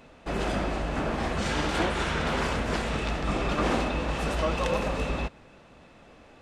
Many noises from the construction site.